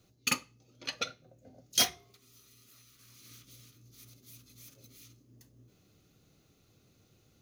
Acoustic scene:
kitchen